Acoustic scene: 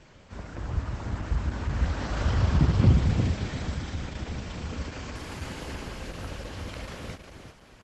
residential area